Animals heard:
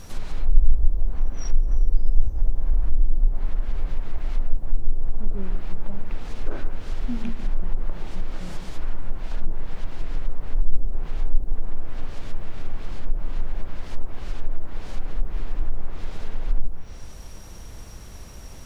Black-throated Green Warbler, Yellow-rumped Warbler